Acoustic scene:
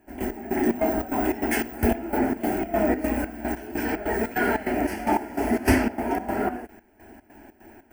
crowded indoor